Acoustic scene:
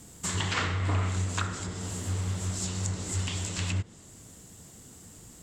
restroom